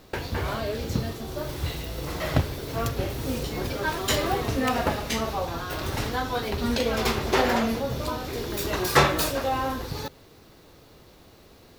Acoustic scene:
restaurant